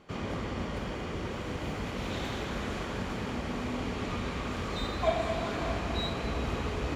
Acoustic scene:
subway station